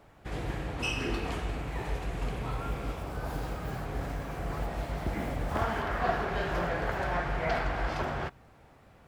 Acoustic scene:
subway station